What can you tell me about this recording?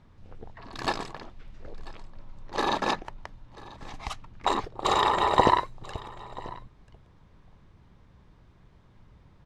sipping a juice box
The last sips of a juice box through a straw.
drinking, juice-box, sipping, straw, tetra-pack